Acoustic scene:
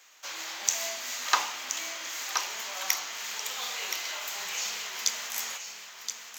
restaurant